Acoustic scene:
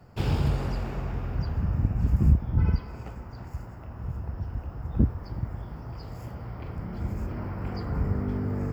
street